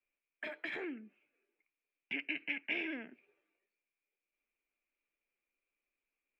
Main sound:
throat clearing